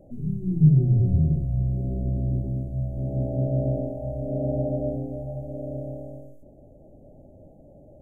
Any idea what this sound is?
wierd-wooo-sound
This could work as a game sound for a raygun powering up, or repeated as a siren. I think it originally started as a drum beat, but I really played around a lot with it before this came out in Audacity.
machine, powerup, woo